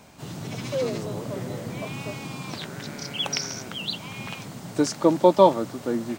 Sheep Norway RF
Field recording of Sheep, unedited, Edirol R09, u can hear as enjoying this funny company of sheep.